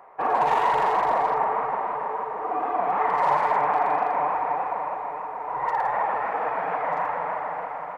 hypnotic line
A flowerloop remix:
This is a rather soft sound with a chill tone. Here I used primarily reverb.